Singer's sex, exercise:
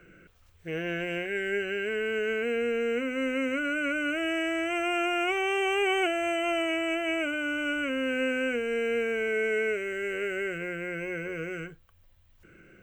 male, scales